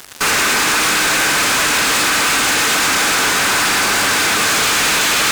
Henkilöauto, ajoa, loska / Car driving on a slushy road, stop, shut down, mic on a mudguard, exterior (Saab 900 GL, a 1983 model)
Auto loskaisella maantiellä, ajoa, pysähtyy, moottori sammuu. Mikrofoni lokasuojan päällä. Ulko. (Saab 900 GL, vm 1983).
Paikka/Place: Suomi / Finland / Pusula
Aika/Date: 12.12.1983